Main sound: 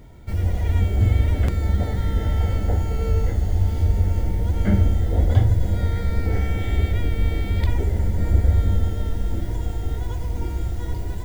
mosquito